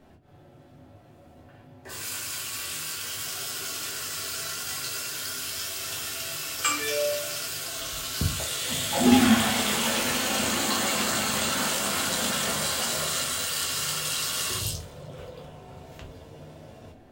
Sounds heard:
phone ringing, running water, toilet flushing